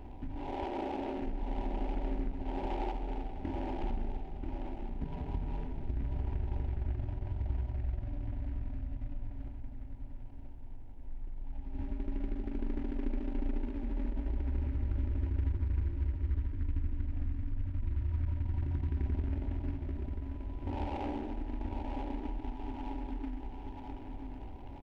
Lion Growling, Roaring and Breathing. Good Sound.
Echos, Growl, Growling, Growls, Lion, Lion-Breathing, Lion-Growling, Lion-of-Judah, Lion-Roaring, Roar, Tiger